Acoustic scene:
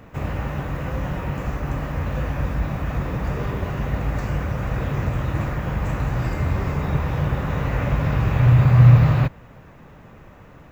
residential area